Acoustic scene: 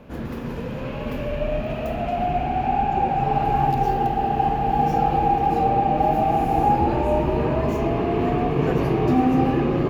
subway